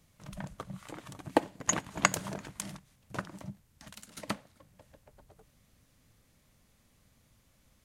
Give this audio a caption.
Dull rummaging through objects